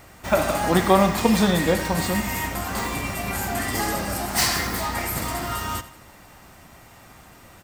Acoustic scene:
restaurant